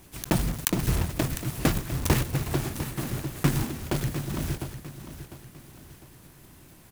SonicSnap HKBE 09
Jumping on top of a table. Yes, this school is wild :)
Belgium, Ghent, Het-Klaverblad, SonicSnap